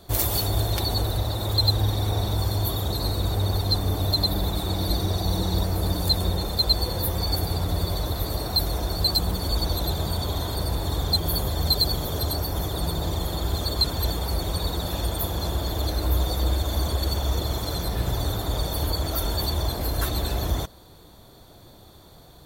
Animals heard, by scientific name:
Ornebius aperta